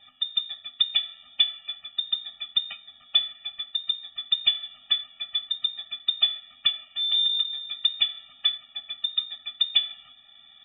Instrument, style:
drum kit, rock